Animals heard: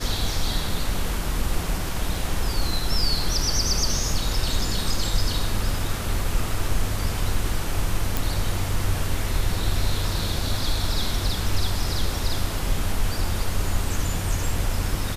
Black-throated Blue Warbler, Blackburnian Warbler, Ovenbird, Red-eyed Vireo